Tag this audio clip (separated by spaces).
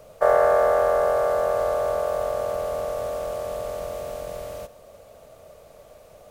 saw blade metal